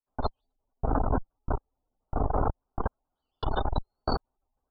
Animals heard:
Eastern Wood pewee, Red-eyed Vireo, Scarlet Tanager